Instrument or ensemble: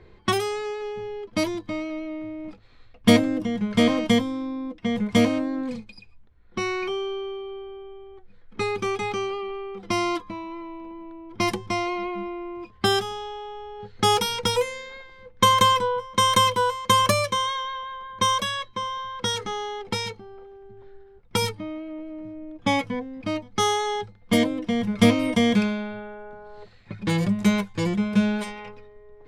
acoustic guitar